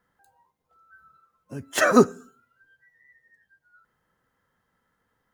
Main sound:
sneeze